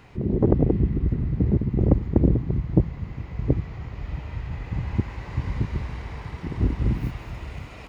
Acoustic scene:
residential area